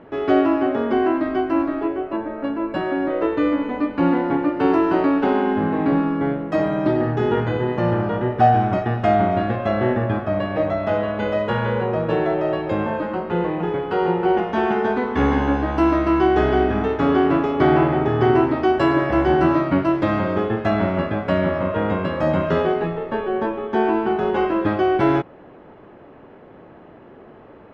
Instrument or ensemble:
solo piano